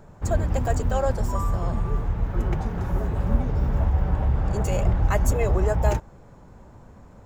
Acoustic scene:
car